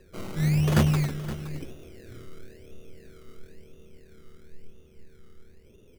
Cuckoo Clock, Breaking Down, A
Using one of my cuckoo clock recordings, I played it multiple times, each at a slower speed than the last, giving the impression of it breaking.
An example of how you might credit is by putting this in the description/credits:
The sound was recorded using a "H1 Zoom recorder" on 5th December 2017, also with Kontakt and Cubase.
clockwork, mechanical, clock, down, breaking, machine, tick, cuckoo, break